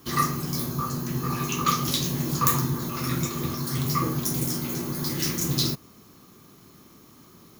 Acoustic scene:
restroom